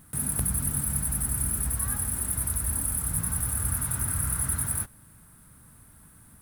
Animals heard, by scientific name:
Tettigonia viridissima